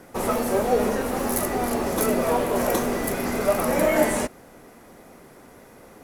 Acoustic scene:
subway station